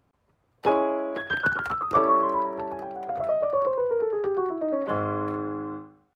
Chromatic Scale on Keyboard